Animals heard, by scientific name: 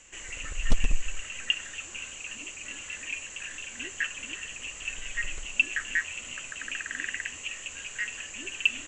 Boana bischoffi, Leptodactylus latrans, Sphaenorhynchus surdus